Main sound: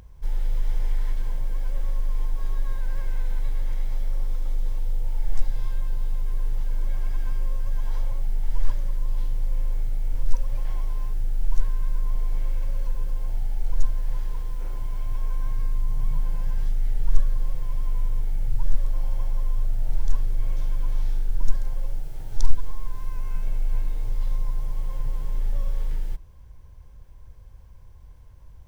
mosquito